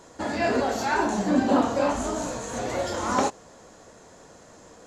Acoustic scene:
crowded indoor